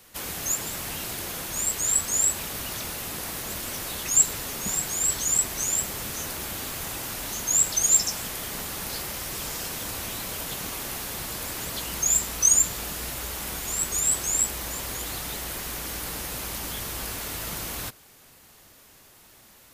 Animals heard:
Red-cheeked Cordonbleu